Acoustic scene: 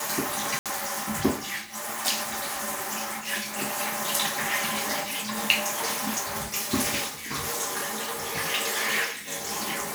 restroom